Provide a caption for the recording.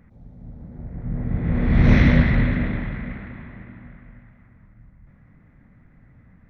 SFX. Fast metro passing by the station.
metro, Fast, passing